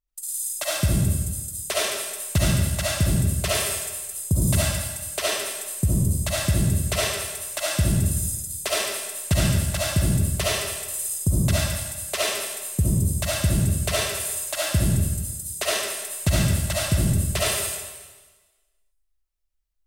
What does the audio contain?
Hip-Hop Drum Loop - 138bpm
Hip-hop drum loop at 138bpm
clap, drum, drum-loop, drums, hat, hip-hop, hip-hop-drums, loop, percussion, rap